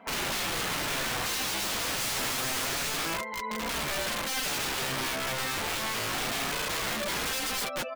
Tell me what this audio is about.
Mind Ambient 15
This is the Nord Lead 2, It's my new baby synth, other than the Micron this thing Spits out mad B.O.C. and Cex like strings and tones, these are some MIDI rythms made in FL 8 Beta.
idm, rythm, glitch, ambient, melody, background, nord, soundscape, backdrop, electro